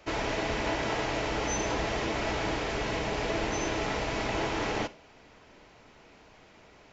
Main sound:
fan